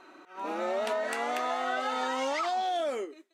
VOCAL CRESCENDO 02
This sample pack contains people making jolly noises for a "party track" which was part of a cheerful, upbeat record. Original tempo was 129BPM. This is a vocal crescendo.
female, male, party, shots, vocals